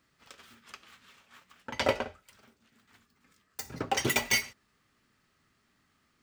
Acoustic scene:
kitchen